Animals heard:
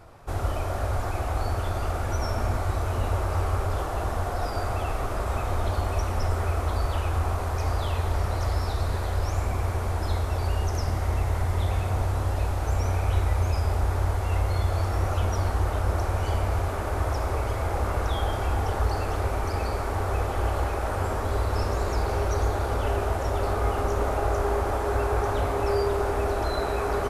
Gray Catbird, unidentified bird